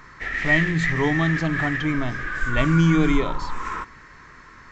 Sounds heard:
speech, human voice